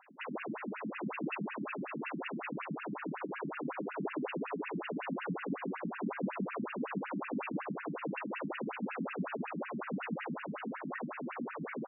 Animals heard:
Crimson-fronted Parakeet, Rufous-capped Warbler